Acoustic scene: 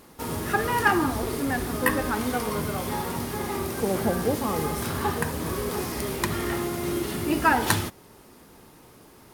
restaurant